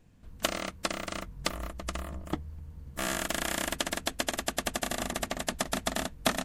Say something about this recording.
sonido de una silla crujiendo.